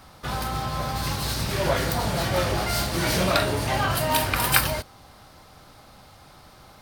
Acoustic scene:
restaurant